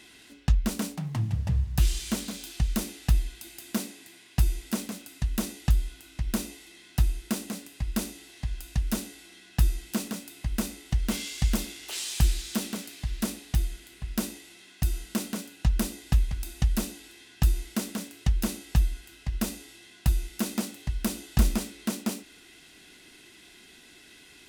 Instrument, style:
drum kit, rock